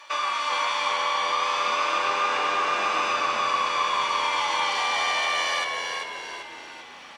Sci Fi Growl Scream D
A strong, aggressive electronic growl/scream.
Played on a D note.
Created with Reaktor 6.
apocalyptic, effect, futuristic, growl, machine, mechanical, robot, science, scream, sfx, sounddesign, torment